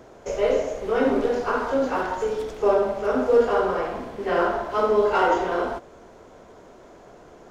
railwaystation SR001F
I recorded this track on a frosty morning on Hanover railway station. This recording was done with a Zoom H2 recorder. The most unusual feature of the H2 is its triple quadruple mic capsule, which enables various types of surround recordings, including a matrixed format that stores 360° information into four tracks for later extraction into 5.1. This is the front microphone track. With a tool it is possible to convert the H2 quad recordings into six channels, according to 5.1 SMPTE/ITU standard.
field-recording, railway, surround, h2, railwaystation